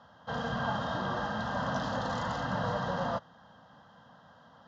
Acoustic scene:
subway station